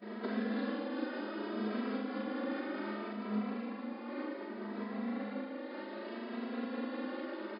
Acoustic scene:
residential area